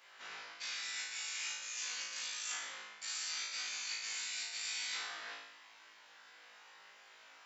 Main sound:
slide rail